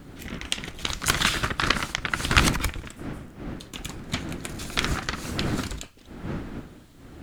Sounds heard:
crumpling and crinkling